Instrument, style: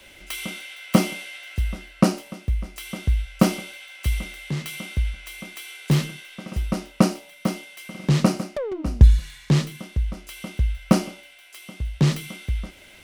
drum kit, jazz